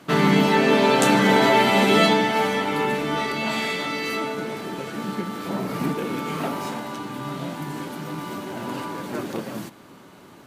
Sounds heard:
musical instrument, music